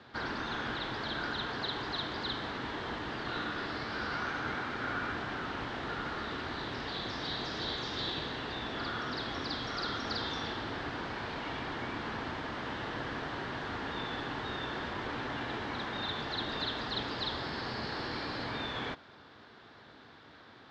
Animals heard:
American Crow, Black-throated Blue Warbler, Blue Jay, Ovenbird, Pine Warbler, Tufted Titmouse